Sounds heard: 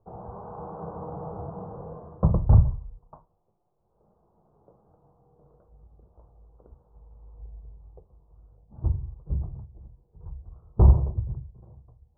door open close, footsteps, vacuum cleaner, wardrobe drawer open close